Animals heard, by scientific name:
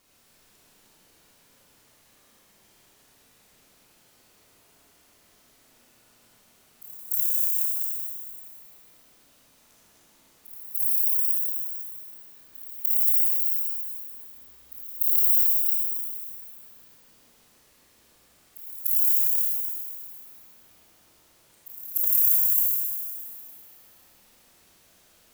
Pachytrachis gracilis